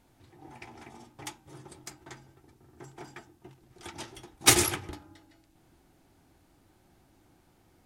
Closing a metal latch
buzz, latch, machine, mechanical, whir